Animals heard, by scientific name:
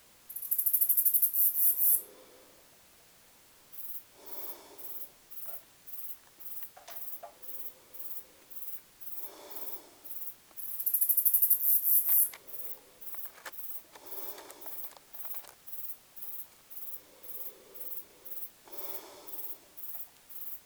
Neocallicrania selligera